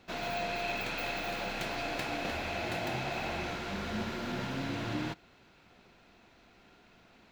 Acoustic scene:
subway